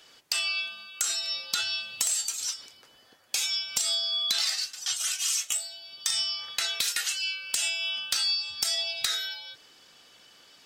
Sword Fight 1
Taken with a black Sony IC digital voice recorder.